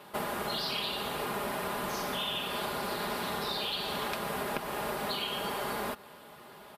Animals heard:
Red-eyed Vireo